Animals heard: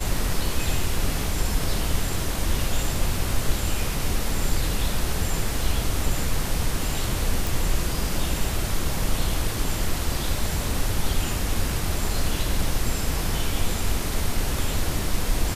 Golden-crowned Kinglet, Red-eyed Vireo